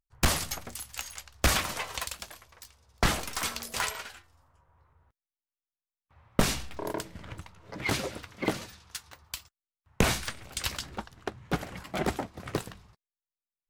window break glass shatter ext perspective trailer
window, trailer, perspective, glass, ext, break, shatter